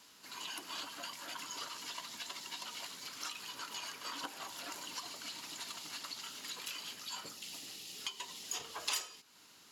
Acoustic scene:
kitchen